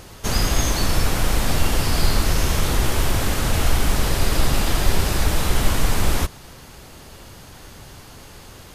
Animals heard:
Black-throated Blue Warbler, Brown Creeper, Dark-eyed Junco